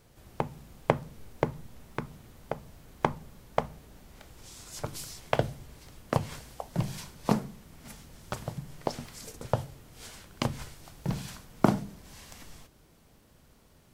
ceramic 10b startassneakers shuffle tap threshold
Shuffling on ceramic tiles: low sneakers. Recorded with a ZOOM H2 in a bathroom of a house, normalized with Audacity.
footsteps, steps